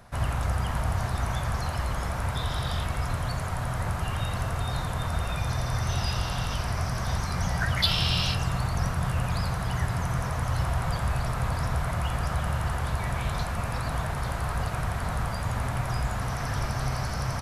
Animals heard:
Gray Catbird, Red-winged Blackbird, Song Sparrow, Swamp Sparrow